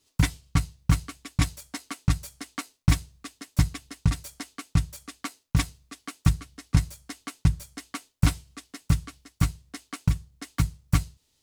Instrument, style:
drum kit, rock